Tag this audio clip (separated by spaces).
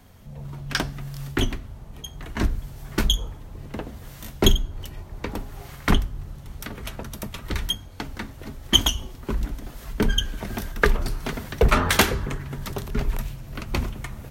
audio door attic footsteps